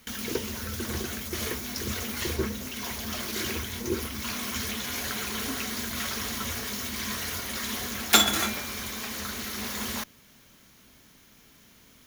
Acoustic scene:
kitchen